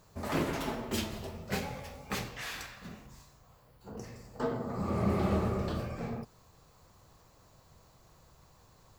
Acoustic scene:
elevator